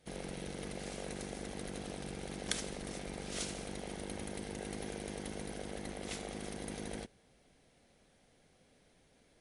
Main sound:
chainsaw